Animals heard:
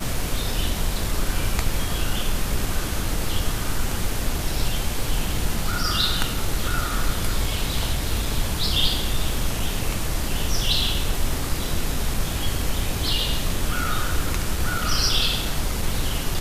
American Crow, Ovenbird, Red-eyed Vireo